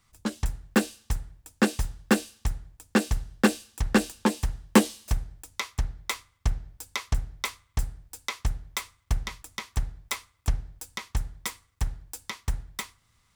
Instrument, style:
drum kit, latin